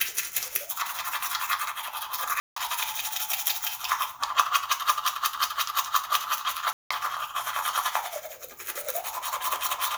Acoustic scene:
restroom